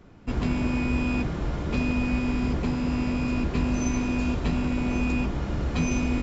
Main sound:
slide rail